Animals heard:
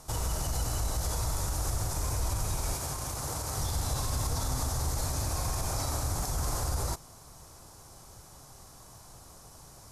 Canada Goose, Northern Flicker, Song Sparrow